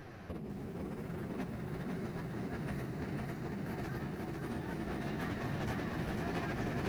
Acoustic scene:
subway